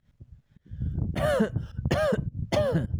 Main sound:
cough